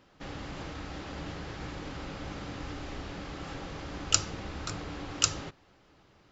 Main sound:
valve